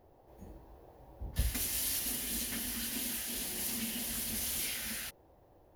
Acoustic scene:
kitchen